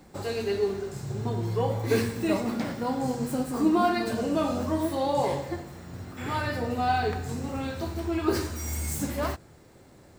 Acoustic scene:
cafe